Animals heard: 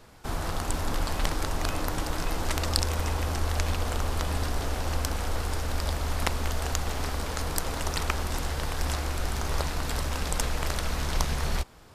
Red-breasted Nuthatch